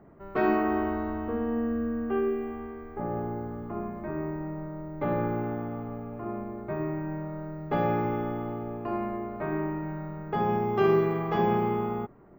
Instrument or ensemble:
solo piano